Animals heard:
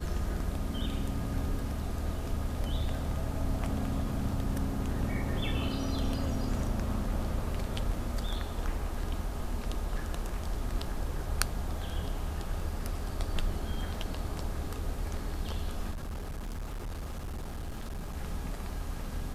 Blue-headed Vireo, Hermit Thrush, Swainson's Thrush, Yellow-rumped Warbler